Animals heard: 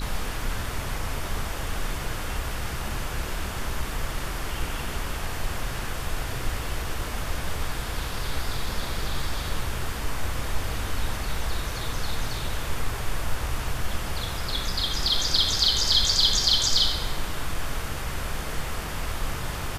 Ovenbird, Red-eyed Vireo